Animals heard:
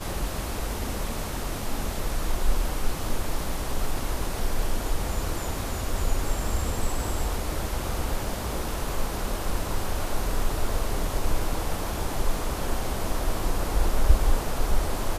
Golden-crowned Kinglet